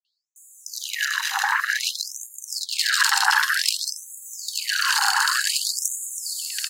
Straw Slurp
Nothing left in the drink. Recorded with a shotgun mic hooked up to a camera.
sound, foley, effect, straw, slurp